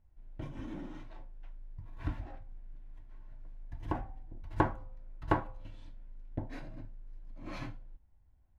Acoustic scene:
kitchen